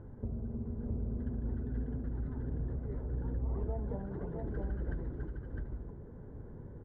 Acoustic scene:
bus